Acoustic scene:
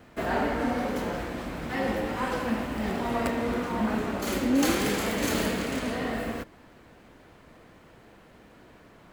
subway station